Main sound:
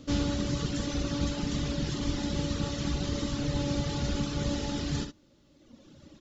fan